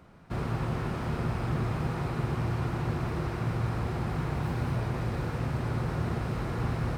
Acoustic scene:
subway